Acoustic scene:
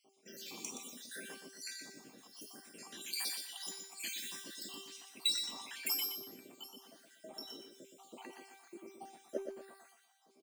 park